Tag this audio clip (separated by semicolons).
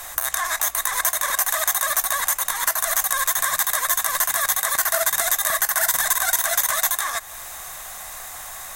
stereo; toy